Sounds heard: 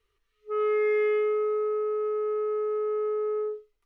wind instrument and woodwind instrument, musical instrument, music